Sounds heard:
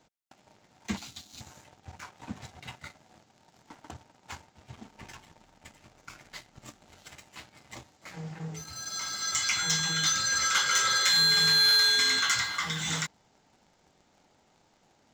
cutlery dishes, keyboard typing, phone ringing